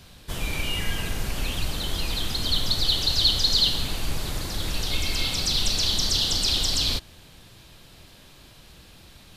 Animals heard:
Ovenbird, Scarlet Tanager, Veery, Wood Thrush